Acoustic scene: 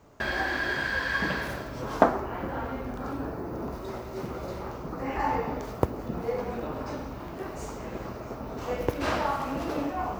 crowded indoor